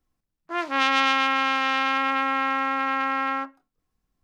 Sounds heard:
trumpet, brass instrument, musical instrument, music